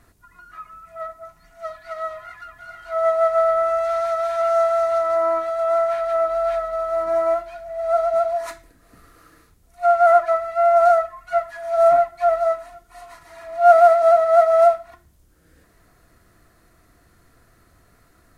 Kaval Play 07
Recording of an improvised play with Macedonian Kaval